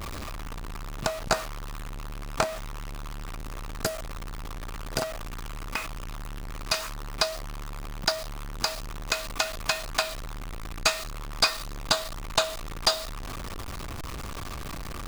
Light metal impacts, almost plastic sounding.